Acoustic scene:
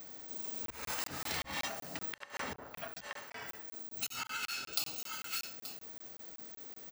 kitchen